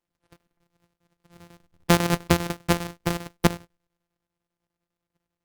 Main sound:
cough